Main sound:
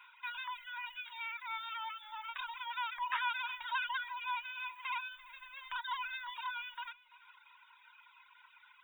mosquito